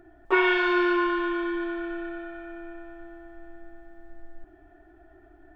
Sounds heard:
gong, percussion, musical instrument, music